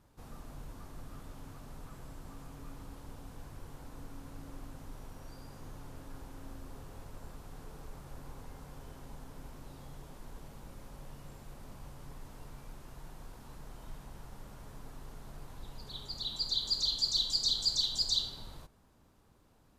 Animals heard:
Black-throated Green Warbler, Ovenbird